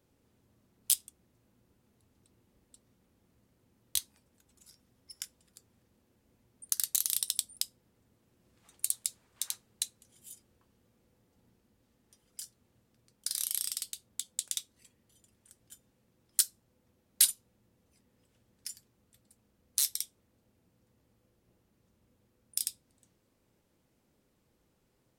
This is a collection of various handcuff sounds. It includes clicking, closing, and general rustling.
Recorded using a Tascam DR-60D and Neewer Shotgun Mic.